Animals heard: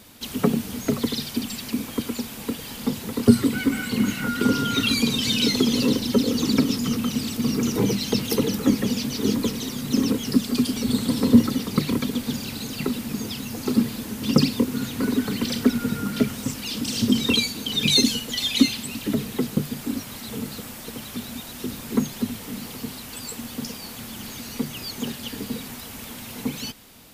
White-headed Buffalo-Weaver